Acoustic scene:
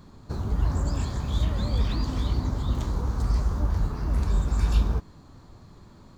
park